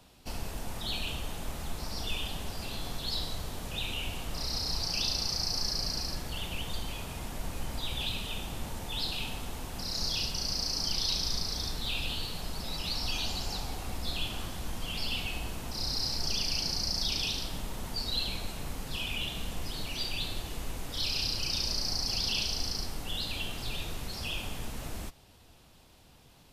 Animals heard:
Chimney Swift, Chipping Sparrow, Red-eyed Vireo